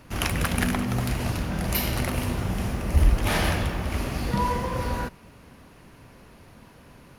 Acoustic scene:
restaurant